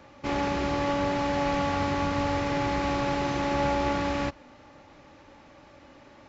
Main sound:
fan